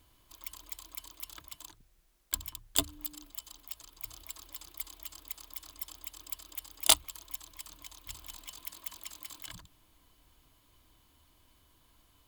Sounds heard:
mechanisms